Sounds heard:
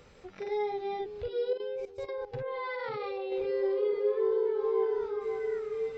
singing, human voice